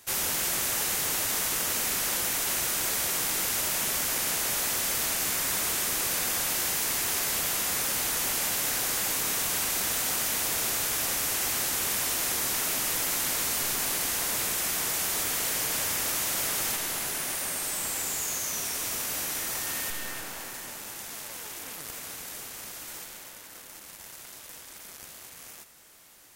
Ascending and descending sine wave notes, echoed until the point of distortion.
distortion, echo, noise